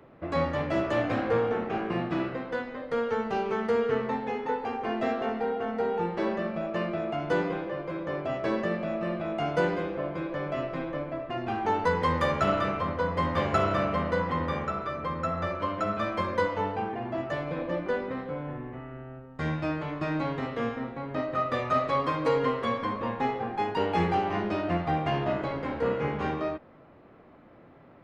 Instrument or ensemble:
solo piano